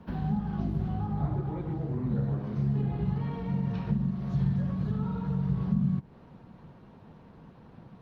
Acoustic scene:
cafe